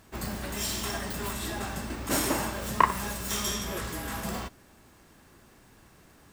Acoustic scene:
restaurant